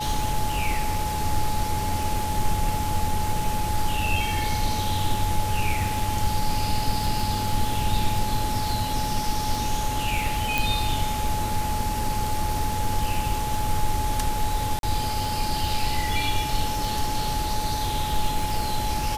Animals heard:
Black-throated Blue Warbler, Ovenbird, Pine Warbler, Veery, Wood Thrush